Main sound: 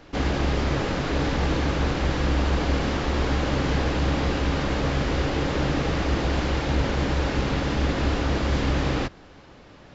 fan